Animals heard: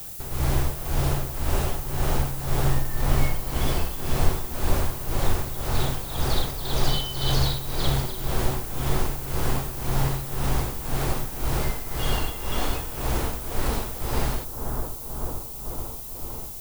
Hermit Thrush, Ovenbird